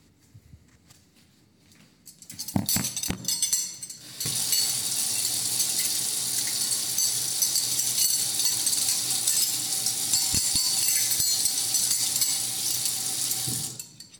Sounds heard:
cutlery dishes, footsteps, running water